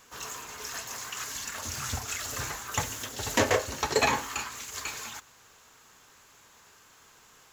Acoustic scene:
kitchen